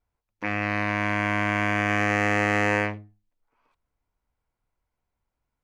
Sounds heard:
wind instrument and woodwind instrument, musical instrument, music